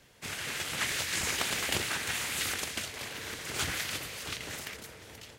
Hiking through corn 2
Better quality than the first upload. You can hear a train whistle in the distance.
field-recording, nature, outdoors, random, stochastic